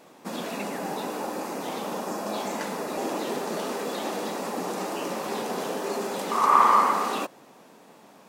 a woodpecker hammers twice
birds, field-recording, forest, nature, south-spain, woodpecker